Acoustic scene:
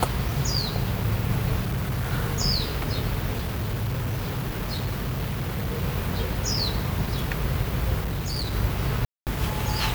park